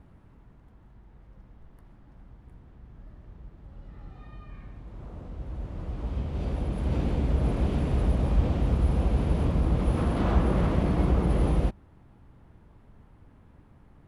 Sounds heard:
subway and metro and underground, train, rail transport, vehicle